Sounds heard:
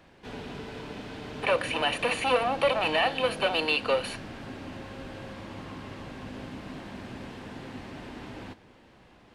subway and metro and underground, rail transport, vehicle